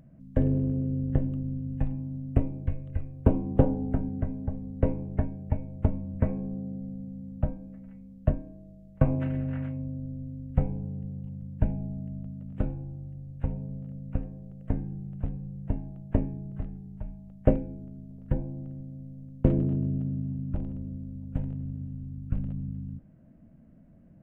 Soft metal gong
Softly tapping a piece of sheet metal held in a clamp. I managed to capture quite a lot of resonance from the metal.
metal, field-recording, piezo-mic, gong